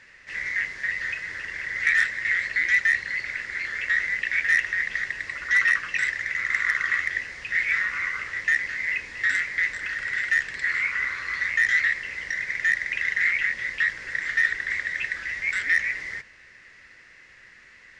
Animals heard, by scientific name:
Boana bischoffi, Boana leptolineata, Boana prasina, Leptodactylus latrans, Sphaenorhynchus surdus